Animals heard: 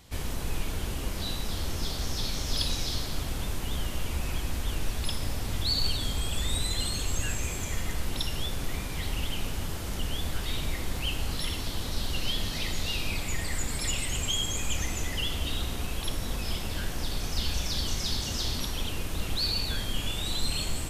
Black-and-white Warbler, Eastern Wood pewee, Ovenbird, Red-eyed Vireo, Rose-breasted Grosbeak